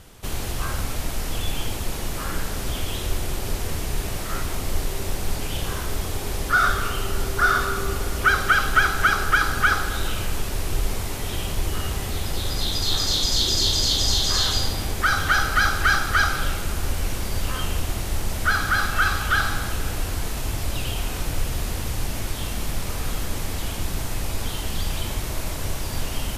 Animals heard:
American Crow, Ovenbird, Red-eyed Vireo